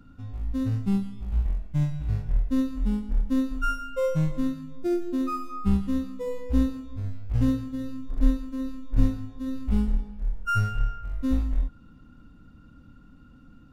pure data improvisations (9)
estudos e divertimentos diversos ao pd.
digital-synthesis, electronic, fora-temer, free-improvisation, glitch, long-shot, noise, programming, pure-data, soundscape, synth